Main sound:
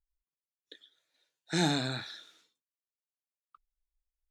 sigh